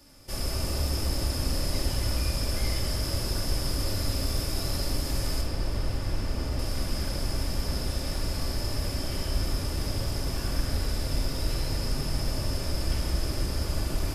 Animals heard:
Blue Jay, Common Grackle